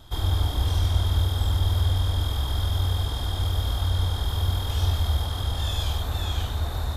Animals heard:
Gray Catbird